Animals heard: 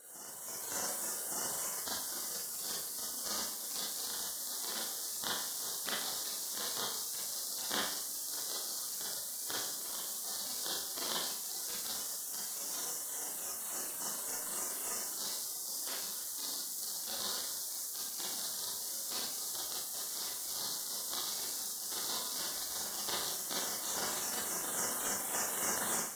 Hairy Woodpecker, Ovenbird, Winter Wren